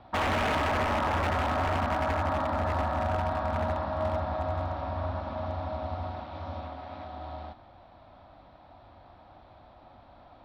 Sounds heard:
gong, percussion, musical instrument, music